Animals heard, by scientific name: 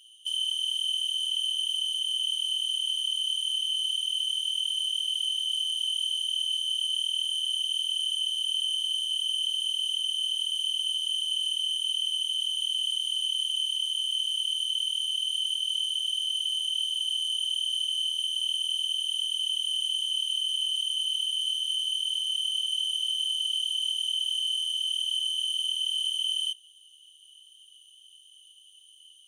Oecanthus dulcisonans